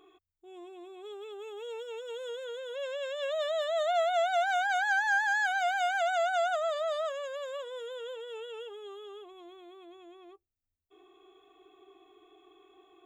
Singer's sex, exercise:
female, scales